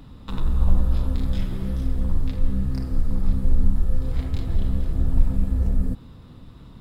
slowed voices scratches and pops
layers of droning male vocal slowed down and looped with various pops, scratches, and thumps run through an assortment of guitar pedals including reverb, harmony, echo, delay, etc...